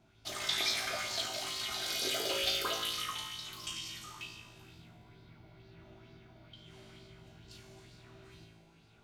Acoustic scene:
restroom